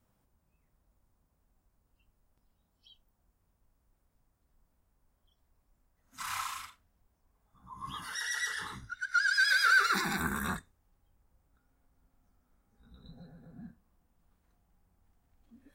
Stable Noises- Birds and Horses Neighing
Barn recording of several horses vocalizing, with birds in the background. Recorded with a TASCOM DR-5.
barn, birds, Horse, horses, neigh, nicker, snort, stable, whinny